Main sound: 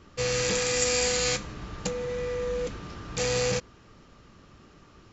slide rail